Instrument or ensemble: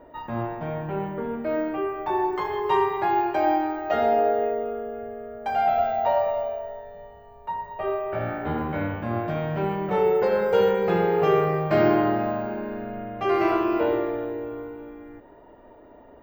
solo piano